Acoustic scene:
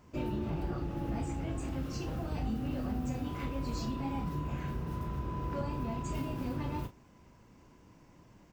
subway